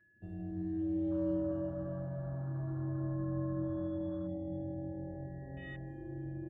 Haunted Water
A short abstract soundscape with melodic elements, produced by processing acoustic sounds recorded live in Kontakt and subsequently manipulated in an audio editor.
abstract, bowed, electronic, metallic, moody, processed, resonant